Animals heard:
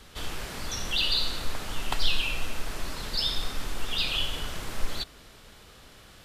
Red-eyed Vireo